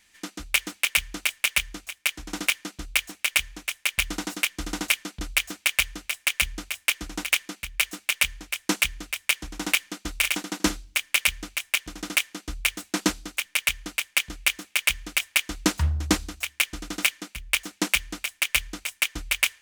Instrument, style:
drum kit, neworleans